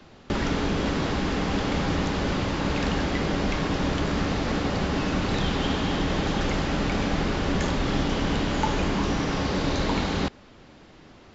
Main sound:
pump